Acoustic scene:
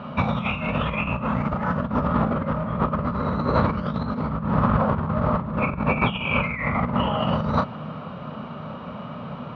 park